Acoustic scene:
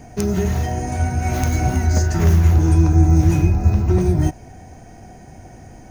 car